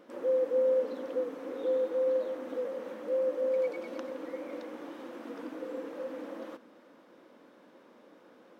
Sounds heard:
bird, wild animals, animal